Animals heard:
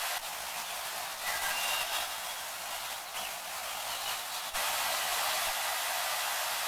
Ovenbird, Wood Thrush